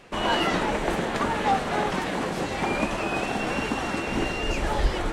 lewes bangs & cheers
Lewes bonfire night parade, England. Crowds of people dress in historic costumes and burn effigies of the pope and political leaders. Lots of bangs, fireworks going off, chanting, shouting.
lewes, crowd, fireworks, noisy, bangs, march, people, bonfire